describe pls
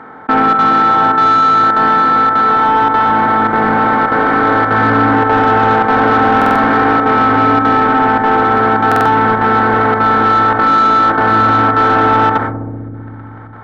With midi instruments i Logic Pro I created some samples. Bits of sounds and small melodies. Mostly piano and bass. I run some sounds trough Scream Tracker 3 and made more melodi sounds. The samples i got from this was in the end processed in Sound Hack using convelution blending to files together.
floating, suspence, mystery, strange